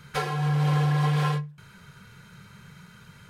Zanka Note D
D note of low pan flute Zanka.